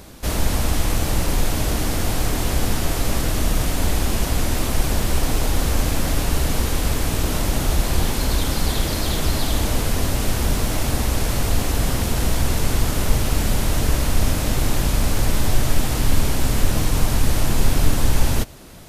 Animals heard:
Ovenbird